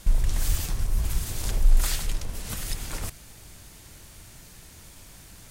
walking on grass
grass, walking